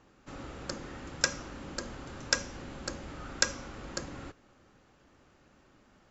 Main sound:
valve